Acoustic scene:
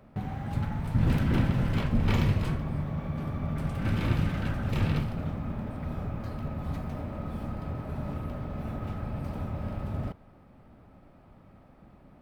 bus